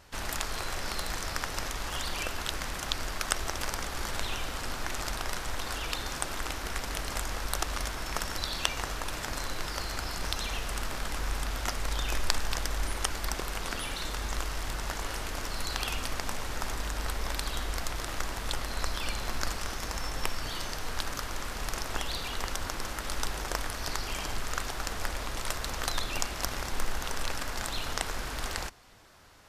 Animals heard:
Black-throated Blue Warbler, Black-throated Green Warbler, Red-eyed Vireo